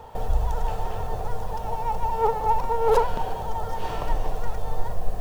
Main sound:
mosquito